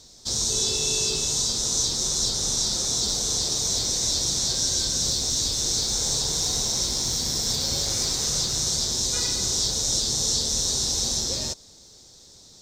A suburban street, with some traffic in the background and a few voices, but the primary sound is the buzz of cicadas.